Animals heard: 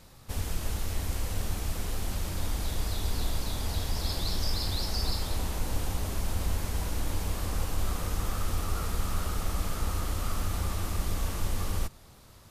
American Crow, Common Yellowthroat, Ovenbird